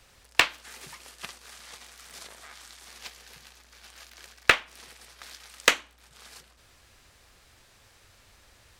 Bubblewrap pop plastic
bubble, Bubblewrap, plastic, pop, popping, wrap